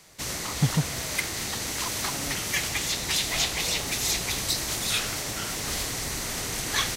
Tangkoko Nature Reserve - Sulawesi, Indonesia
A selection of field-recordings made in Tangkoko Nature Reserve, Sulawesi (Celebes), Indonesia. The sounds in order include;
1. Several Knobbed Hornbills bird-calling and flying through the rainforest
2. Close-up recording of a lone cicada
3. Troop of Celebes Black "Ape" Macaques foraging on the jungle floor
4. Insect chorus at dusk
Knobbed, nature-sounds, Hornbill, tropical, bird-call, jungle, forest, Sulawesi, rainforest, ape, Celebes, national-park, black, nature, primate